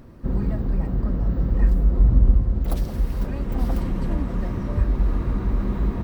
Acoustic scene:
car